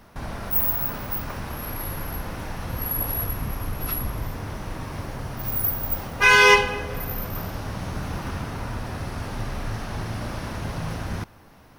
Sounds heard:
traffic noise and roadway noise, vehicle horn and car horn and honking, car, motor vehicle (road), vehicle, alarm